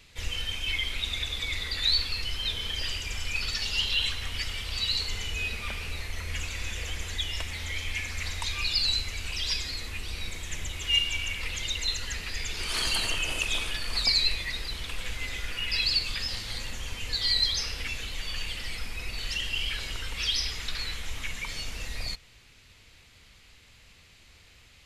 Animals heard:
Apapane, Hawaii Akepa, Iiwi, Warbling White-eye